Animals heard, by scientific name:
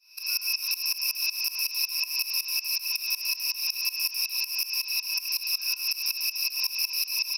Myopsalta mackinlayi